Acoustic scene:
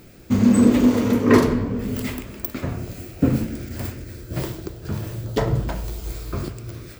elevator